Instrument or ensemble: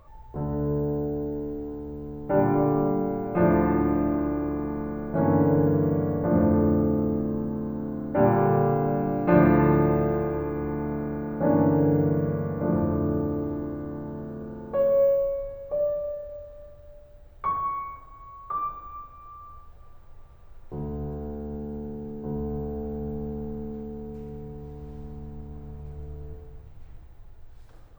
solo piano